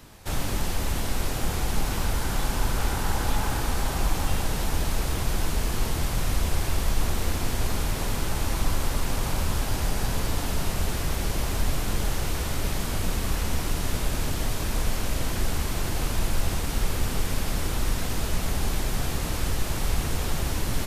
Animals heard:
Yellow-rumped Warbler